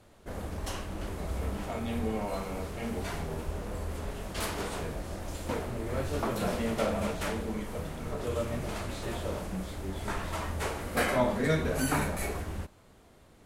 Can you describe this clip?
Traditional restaurant. People talking in Japanese. Cutlery. Clock alarm.
20120807